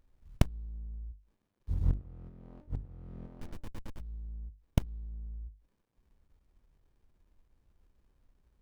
8bit110bpm-32
The 8 Bit Gamer collection is a fun chip tune like collection of comptuer generated sound organized into loops